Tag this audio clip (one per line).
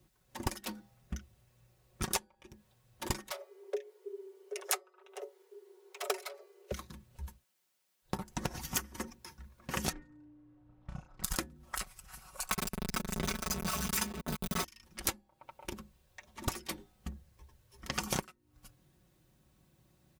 deck
close
open
cassette
rewind
tape